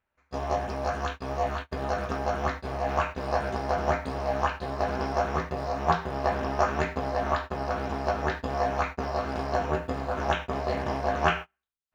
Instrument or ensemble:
didgeridoo